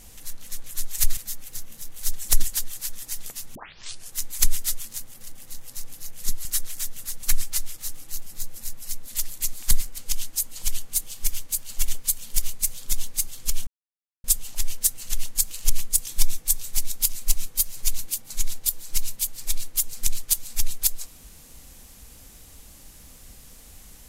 Sonido de salero. Shaker sound
pimienta, sal, salero, salt